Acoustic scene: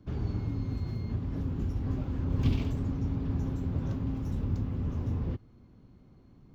bus